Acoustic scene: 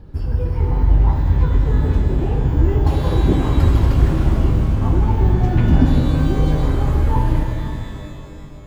bus